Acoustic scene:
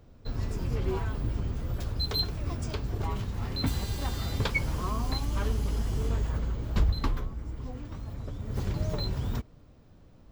bus